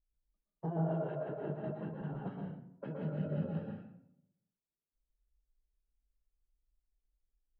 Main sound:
throat clearing